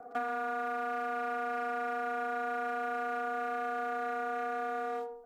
One of several multiphonic sounds from the alto sax of Howie Smith.
smith, multiphonic, sax, howie